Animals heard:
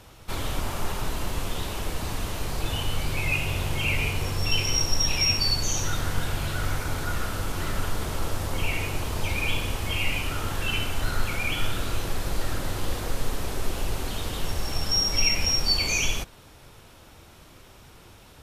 American Crow, American Robin, Black-throated Green Warbler, Eastern Wood pewee, Red-eyed Vireo